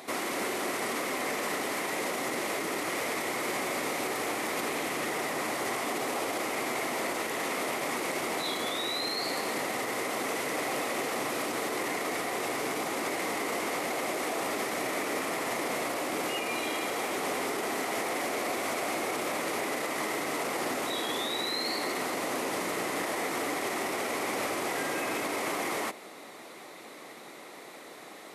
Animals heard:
Eastern Wood-Pewee, Wood Thrush